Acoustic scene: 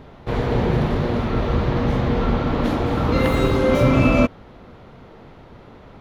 subway station